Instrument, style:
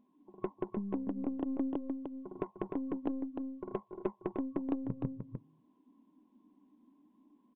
drum kit, neworleans